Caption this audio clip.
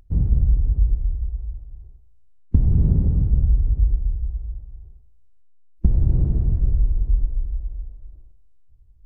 Scary Foley
Three high quality foley sounds of a low pitched echoing drum for suspense. For those who have played the game Slender Man, they just might ring a bell.
These were made by using a sample of a drum and adding Heavy Low Pass and Adobe Soundbooth's Echo and Dream Sequence effect.
dark, drum, fear, foley, horror, man, scary, slender, suspense